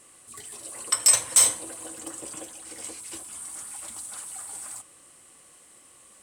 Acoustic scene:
kitchen